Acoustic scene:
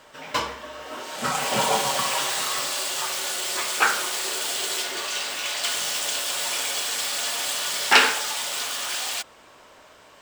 restroom